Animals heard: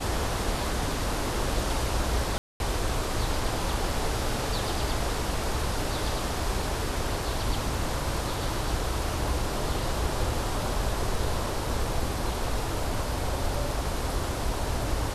American Goldfinch